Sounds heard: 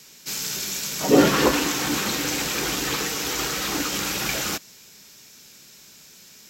running water, toilet flushing